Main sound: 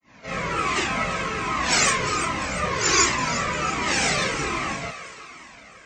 slide rail